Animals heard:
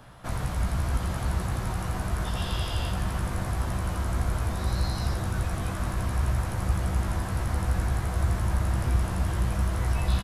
Red-winged Blackbird, Warbling Vireo